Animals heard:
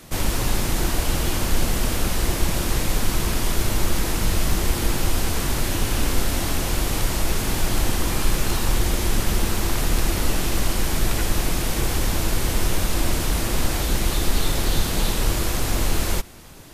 Ovenbird